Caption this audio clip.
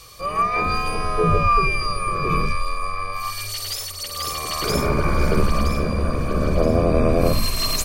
This is weird spooky alien stuff, made with my voice, audio edited and some weird midi stuff.